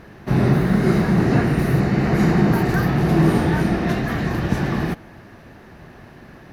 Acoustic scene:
subway